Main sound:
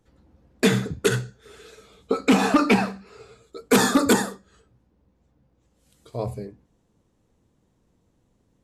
cough